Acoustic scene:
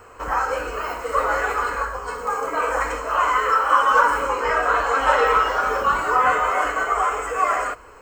cafe